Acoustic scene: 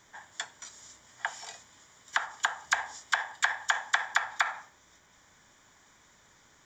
kitchen